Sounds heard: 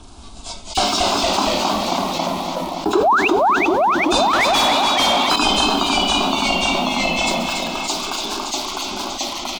chink and clink, glass